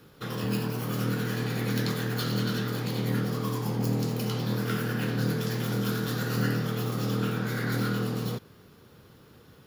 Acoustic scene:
restroom